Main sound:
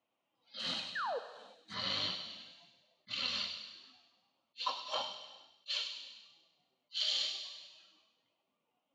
throat clearing